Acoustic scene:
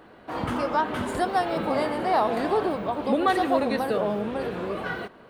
crowded indoor